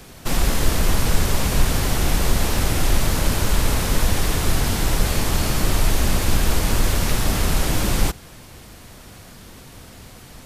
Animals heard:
Black-throated Green Warbler